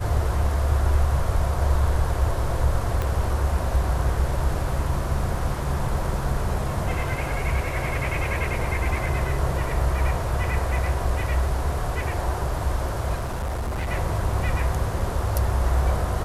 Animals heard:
White-breasted Nuthatch